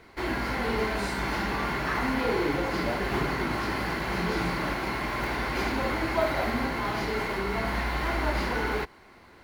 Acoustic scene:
cafe